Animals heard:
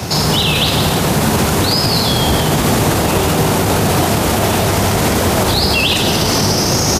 Eastern Wood pewee, Northern Parula, Red-eyed Vireo